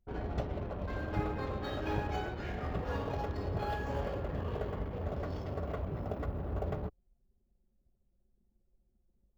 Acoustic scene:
subway station